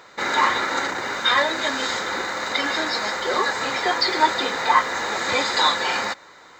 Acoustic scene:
bus